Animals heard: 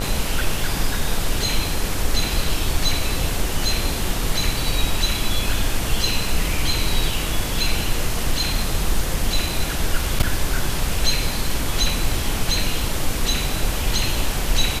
American Robin, Black-capped Chickadee, Scarlet Tanager